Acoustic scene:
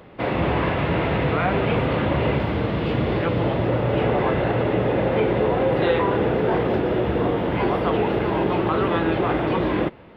subway